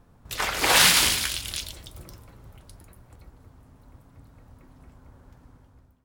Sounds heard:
water, splash and splatter, liquid